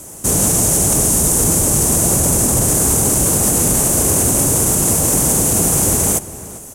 Playa Zipolite
Strong waves on the beach of Zipolite, estado de Oaxaca, Mexico. About 50m away from the sea.
2 x Primo EM272
beach, coast, field-recording, mexico, oaxaca, ocean, playa, sea, seaside, waves, zipolite